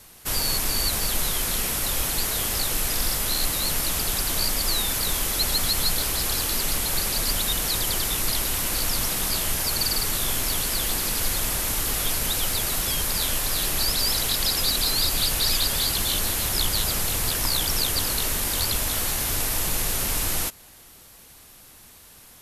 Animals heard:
Eurasian Skylark